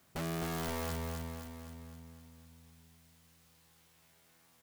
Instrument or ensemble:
piano